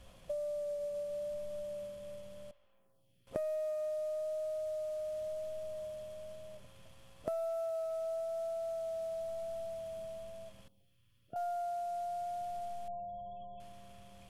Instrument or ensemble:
electric guitar